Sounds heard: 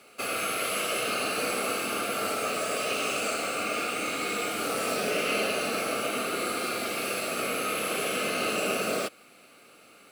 hiss